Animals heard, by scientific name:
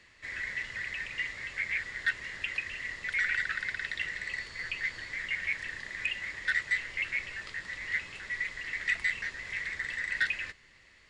Boana bischoffi, Sphaenorhynchus surdus